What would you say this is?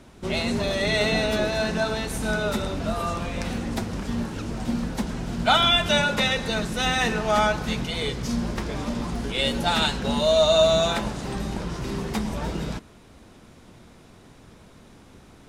Jamaican street musician playing and singing in a pedestrian street in the center of Cologne, Germany. Marantz PMD 671, Vivanco EM35
street, song, city, guitar, field-recording, jamaica, people